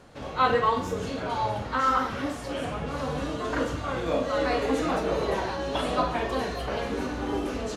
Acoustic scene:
cafe